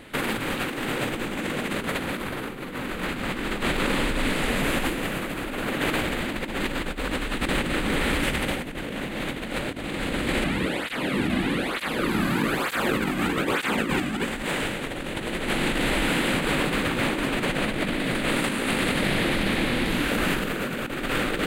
Seaside Waves
Recorded this quite a while ago in Italy with Soundman binaural mics and an iRiver mp3 player. Uncut. The mediterranean sea around midnight on a usually very crowded beach.
beach, binaural, mediterranean, ocean, sea, shore, waves